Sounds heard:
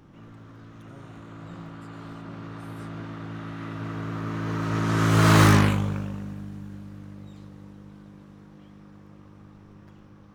motorcycle, motor vehicle (road), vehicle